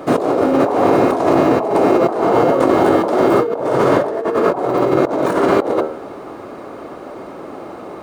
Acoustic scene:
subway station